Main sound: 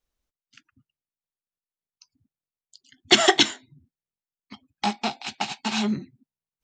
throat clearing